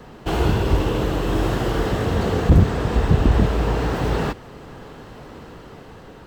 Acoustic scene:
street